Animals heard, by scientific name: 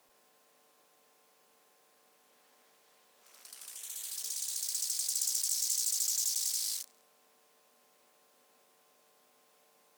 Chorthippus biguttulus